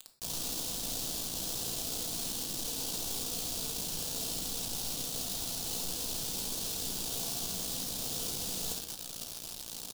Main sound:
fan